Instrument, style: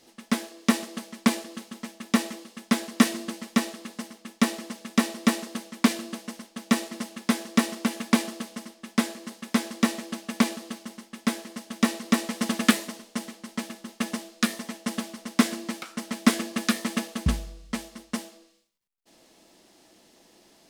drum kit, rock